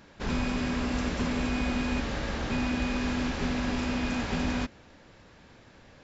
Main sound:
slide rail